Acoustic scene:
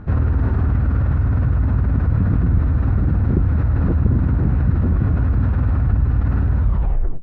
residential area